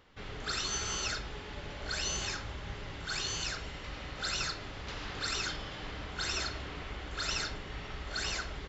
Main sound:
slide rail